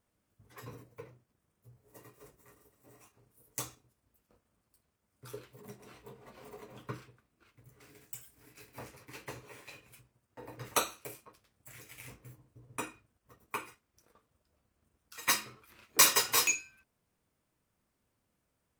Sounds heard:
cutlery dishes